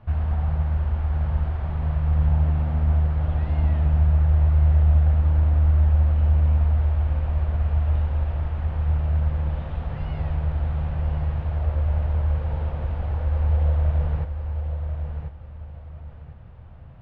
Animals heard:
Gray Catbird